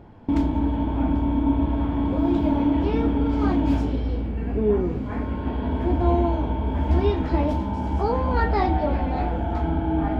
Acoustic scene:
subway